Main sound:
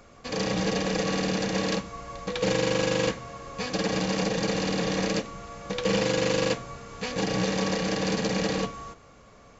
slide rail